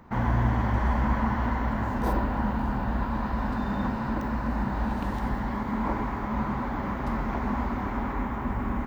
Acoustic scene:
residential area